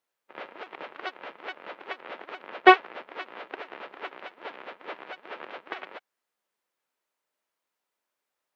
Explor3r Modulated Extreme9 Filtered2
Here I have used a low pass combined with a high pass filter to exclude the top and bottom frequencies.This kind of processing works well for sounds produced by Frequency of Phase Modulation. The resulting sound is less tiring because it lacks the booming bass and shrieking high frequencies.
chaos, chaotic, electronic, explor3r, filter, filtered, modulated, noise, vst